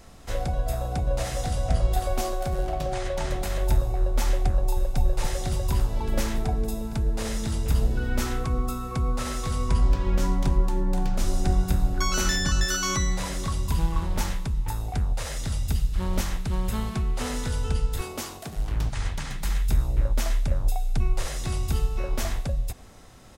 DaHooda 120 BPM
A short clip from one of my Original Compositions.
Equipment used: Audacity, Yamaha Synthesizer, Zoom R8 Portable Studio, Hydrogen and my gronked up brain.
Audio, Beats, Blues, Clips, Country, Dub, Dubstep, EDM, Electro, Guitar, Hip, Hop, House, Jam, Keyboards, Music, Original, Rap, Rock, Synth, Techno, Traxis